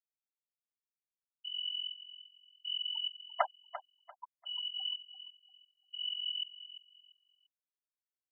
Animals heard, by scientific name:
Oecanthus pellucens